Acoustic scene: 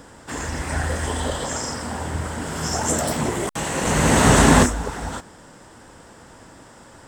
street